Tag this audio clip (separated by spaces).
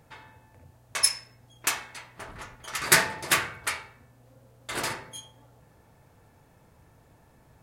metal-door Locker door metallic